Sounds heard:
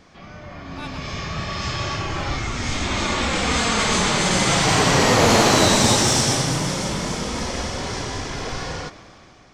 fixed-wing aircraft and airplane, aircraft, vehicle